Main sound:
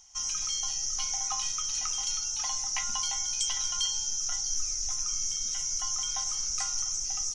cowbell